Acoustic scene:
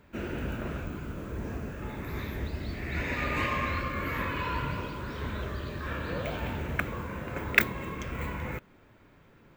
residential area